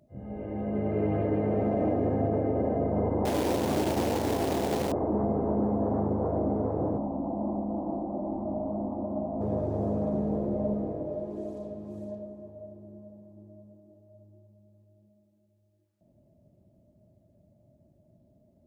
As an internship at the Utrecht School of the Arts, Adaptive Sound and Music for Games was investigated. For the use of adaptable non-linear music for games a toolkit was developed to administrate metadata of audio-fragments. In this metadata information was stored regarding some states (for example 'suspense', or 'relaxed' etc.) and possible successors.
The exit-time (go to next audio-file) is at 10666 ms
ambience, chill, dark, drone, drones, fragment, game, game-music, music, non-linear, non-linear-music, static, suspense, synthesized, synthesizer, underwater, water